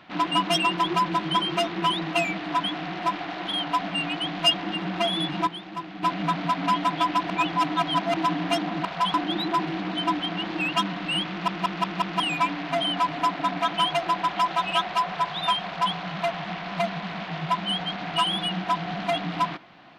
An atmosphere created with a few of Xoxos plugins from his bundle "The sounds of nature", wind, rain, sparrow and goose are all synthesized inside his plugins. Effects applied: Reverb and delay. Created with FL Studio 7 XXL
environment, sparrow, rain, goose, authumn, storm